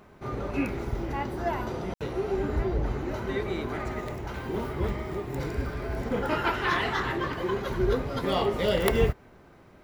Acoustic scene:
residential area